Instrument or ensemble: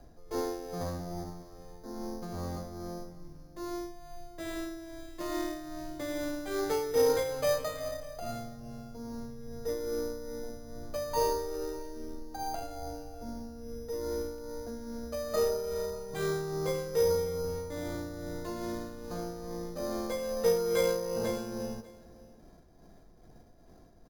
solo piano